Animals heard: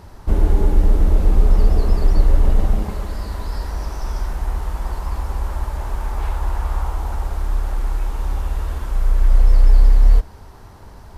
Northern Parula, Red-winged Blackbird, Yellow-rumped Warbler